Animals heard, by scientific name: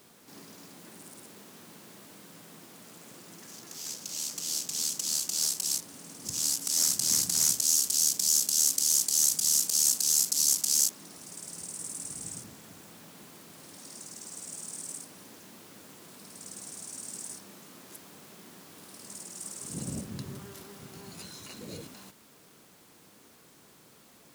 Chorthippus mollis